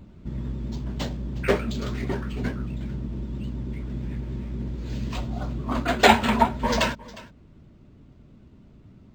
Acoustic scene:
kitchen